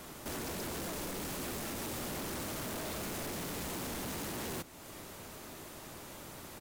Sandwasps (Bembix) flying close to the ground on a windy day, birds in background. Rycote windshield > Sennheiser K6-ME62+K6-ME66 > Shure FP24 > iRiver H120. Unprocessed / Avispas volando muy cerca del suelo un día de mucho viento